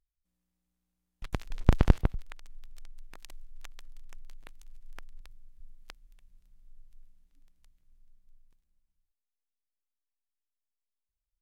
45rpm needle drop
Putting the stylus onto a 45 rpm record
effect, phonograph, pops, surface-noise, vinyl